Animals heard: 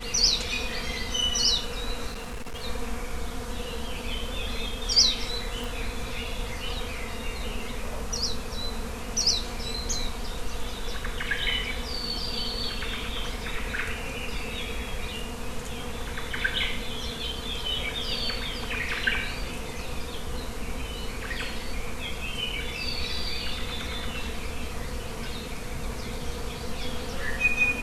Apapane, Hawaii Creeper, Iiwi, Omao, Red-billed Leiothrix, Warbling White-eye